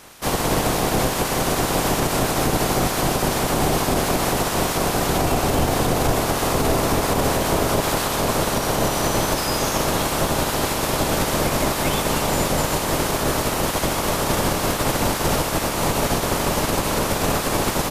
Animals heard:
Black-throated Green Warbler, Golden-crowned Kinglet, Swainson's Thrush